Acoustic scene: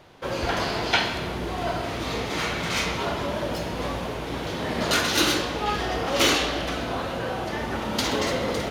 restaurant